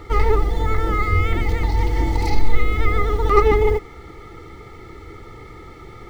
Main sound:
mosquito